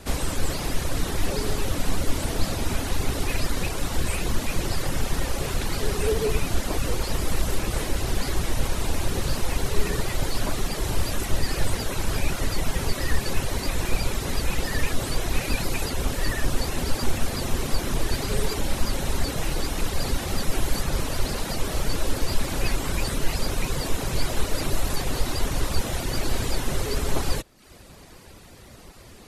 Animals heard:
White-tipped Dove